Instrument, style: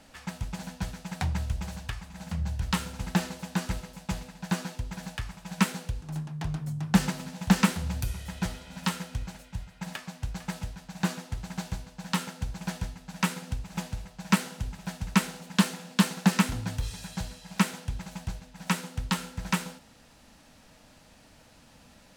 drum kit, latin